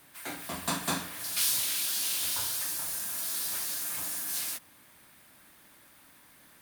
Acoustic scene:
restroom